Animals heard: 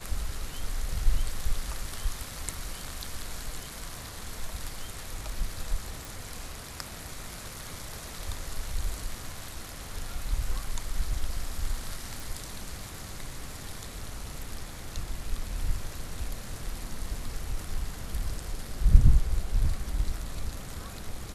Canada Goose